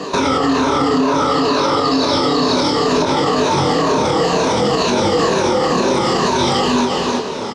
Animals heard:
Common Yellowthroat